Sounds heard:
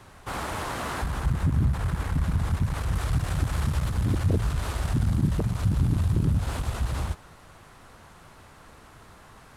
wind